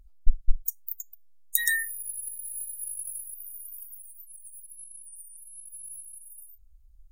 Fluorescent lamps switched on in a medium sized room. Nice clicks and very high pitched squeak as they're coming to life.
switched-on, fluorescent-lamp, light, switch, high-pitched